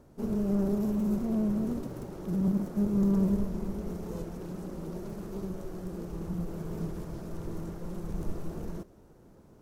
1500 bees in a box
1500 bees in a coroplast box ready for transport to their new hive. There was a screen on the side of the box, I placed the dr-100 next to it for close-mic action.
bees, insects, field-recording, hive, bugs